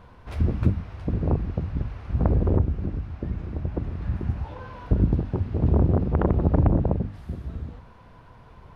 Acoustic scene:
residential area